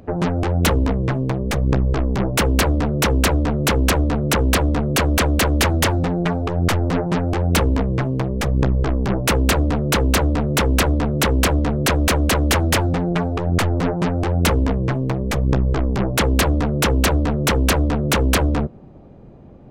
rhythmic bass loop
Synth bass loop I created through my music production software.
bass-loop, electronic, electronic-bass, synthesizer-bass